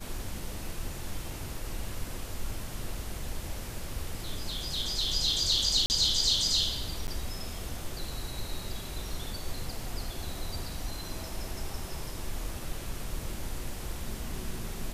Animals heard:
Ovenbird, Winter Wren